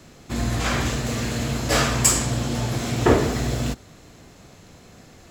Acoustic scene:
cafe